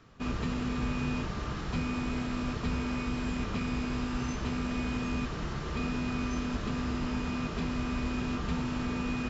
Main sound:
slide rail